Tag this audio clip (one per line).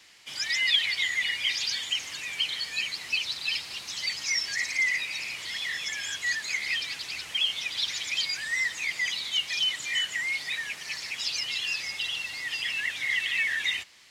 dawn
owl